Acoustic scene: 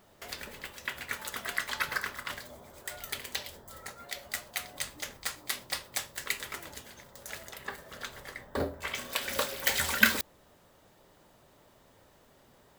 restroom